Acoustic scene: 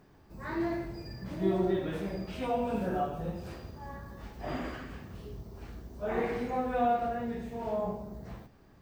elevator